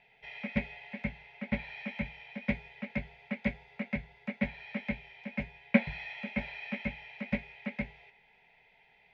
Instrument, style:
drum kit, rock